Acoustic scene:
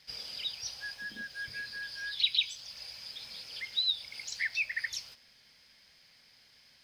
park